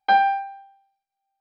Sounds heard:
piano, keyboard (musical), musical instrument, music